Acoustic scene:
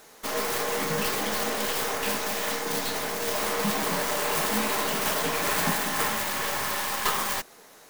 restroom